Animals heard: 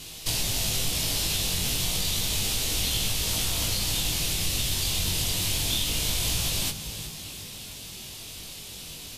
Black-throated Green Warbler, Evening Grosbeak, Red-eyed Vireo